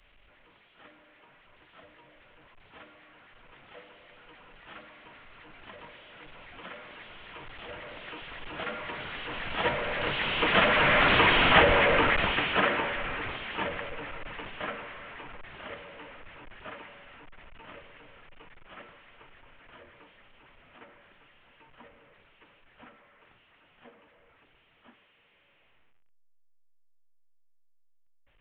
Clocks Ticking
clock, grandfather-clock, tic, ticking, tick-tock